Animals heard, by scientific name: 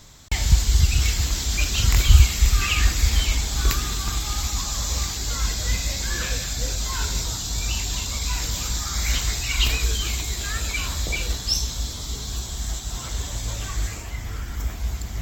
Neotibicen lyricen